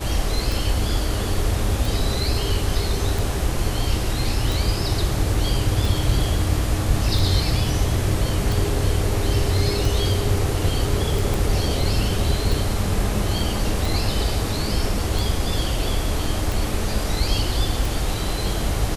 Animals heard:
American Goldfinch